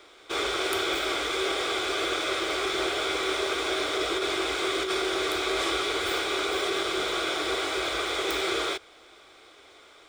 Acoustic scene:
subway